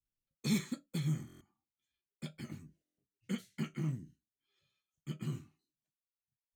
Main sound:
throat clearing